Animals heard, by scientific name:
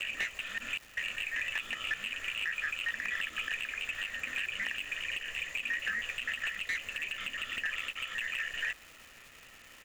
Boana bischoffi, Leptodactylus latrans, Scinax perereca, Sphaenorhynchus surdus